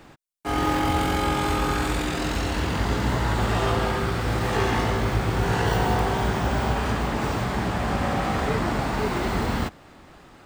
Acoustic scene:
street